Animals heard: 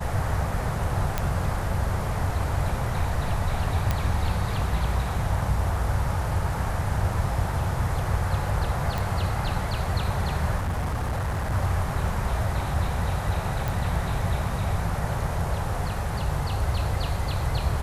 Northern Cardinal